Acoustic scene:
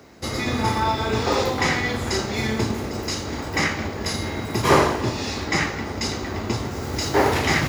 cafe